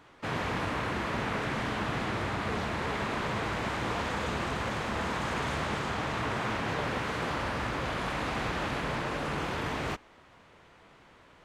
skyline traffic distant general throaty haze rooftop nice Marseille, France MS (also good for quick auto pass by whooshes)
distant, France, general, haze, Marseille, rooftop, skyline, throaty, traffic